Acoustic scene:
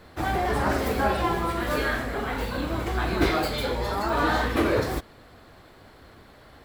cafe